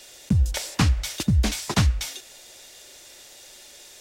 A simple house beat.